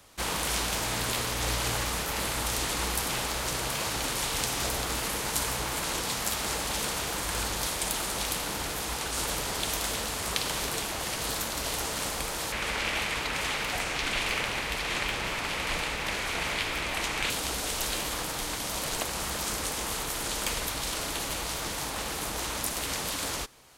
rain slowing down
rain, nature, weather